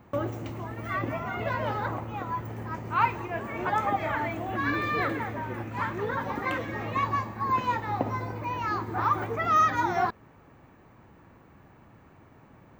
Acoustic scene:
residential area